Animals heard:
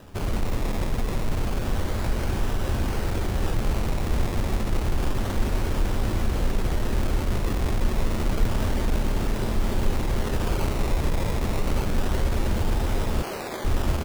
Hermit Thrush, Red-breasted Nuthatch